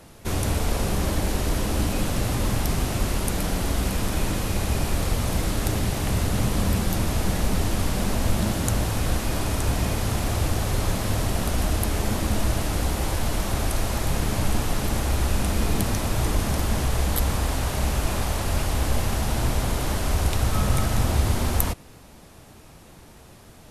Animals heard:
Canada Goose